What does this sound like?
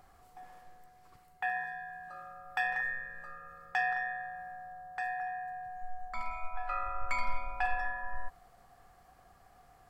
Handcrafted bells make beautiful sounds.
ambient, bell, ring